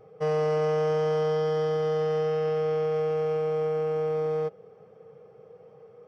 Baritone eb3 v105
The third of the series of saxophone samples. The format is ready to use in sampletank but obviously can be imported to other samplers. The collection includes multiple articulations for a realistic performance.
sax, vst, woodwind, jazz, sampled-instruments, baritone-sax, saxophone